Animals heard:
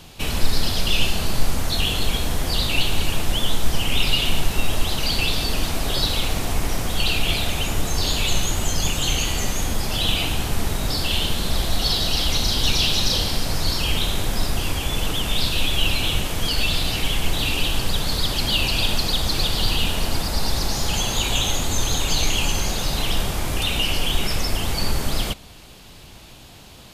Black-and-white Warbler, Black-throated Blue Warbler, Ovenbird, Red-eyed Vireo, Scarlet Tanager